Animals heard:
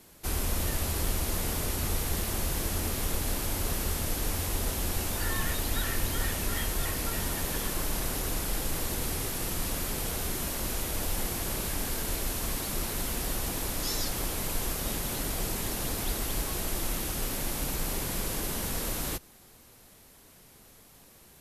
Erckel's Francolin, Hawaii Amakihi